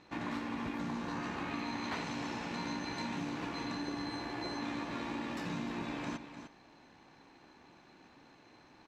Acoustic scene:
cafe